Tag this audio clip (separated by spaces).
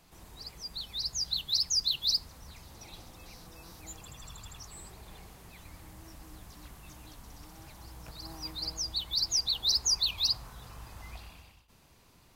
prairie nature field-recording common-yellowthroat